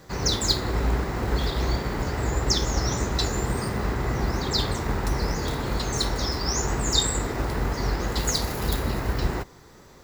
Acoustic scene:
park